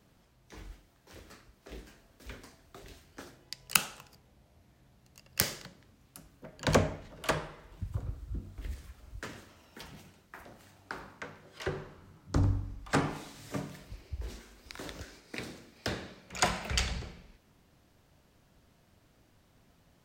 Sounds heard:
door open close, footsteps, light switch